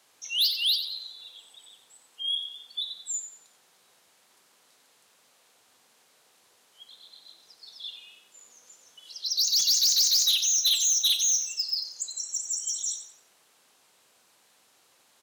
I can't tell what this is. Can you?
A stereo field recording of a Willow Warbler quite close (Phylloscopus trochilus) and a Wood Warbler (Phylloscopus sibilatrix) further away. Rode NT4 in Rode Blimp > FEL battery pre-amp > Zoom H2 line in.